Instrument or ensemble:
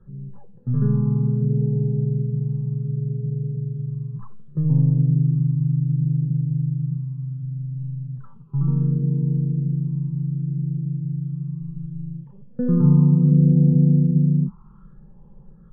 electric guitar